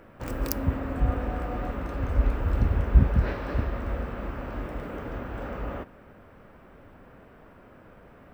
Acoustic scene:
residential area